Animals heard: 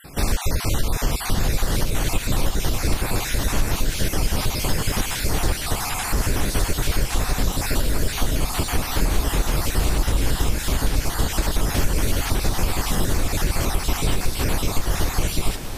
Yellow-rumped Warbler